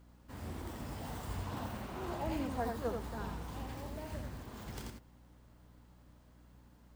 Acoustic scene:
residential area